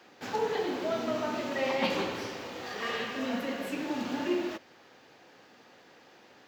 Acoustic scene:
crowded indoor